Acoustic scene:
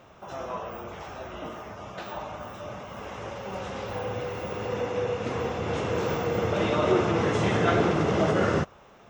subway station